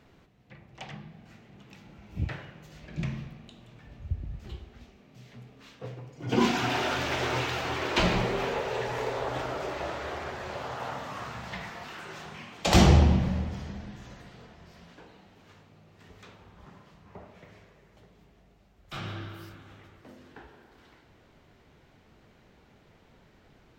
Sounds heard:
door open close, footsteps, toilet flushing